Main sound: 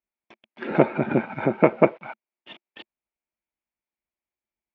laughter